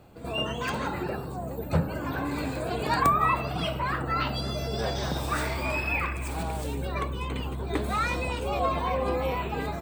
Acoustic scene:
park